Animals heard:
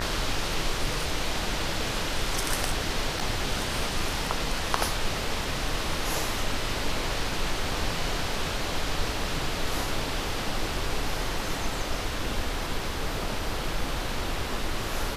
American Redstart